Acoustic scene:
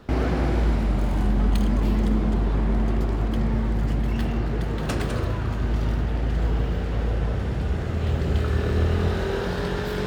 residential area